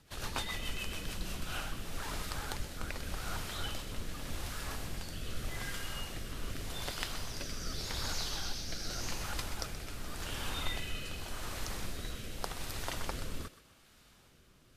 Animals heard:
Black-throated Blue Warbler, Chestnut-sided Warbler, Unknown, Wood Thrush